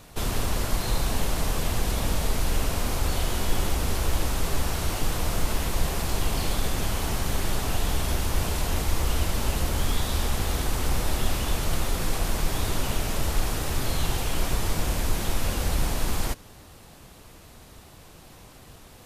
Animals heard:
Red-eyed Vireo